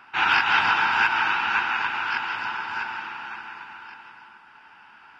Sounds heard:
laughter, human voice